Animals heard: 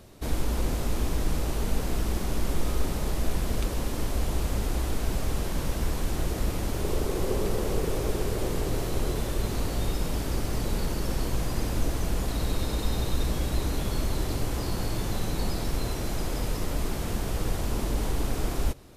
Winter Wren